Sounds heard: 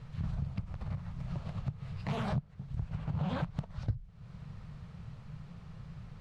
zipper (clothing), domestic sounds and home sounds